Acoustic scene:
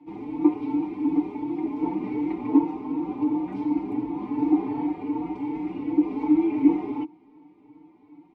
subway station